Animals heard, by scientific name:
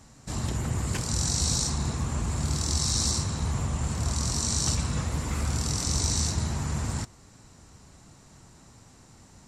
Neotibicen robinsonianus